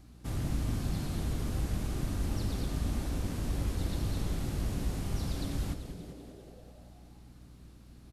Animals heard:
American Goldfinch